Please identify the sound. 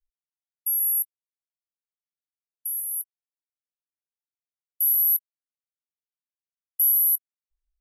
This is the sound of a Maha MH-C9000 (Powerex WizardOne ) battery charger amplified. It is the sound of the internal transformer pulsing to charge some AA NiMH batteries.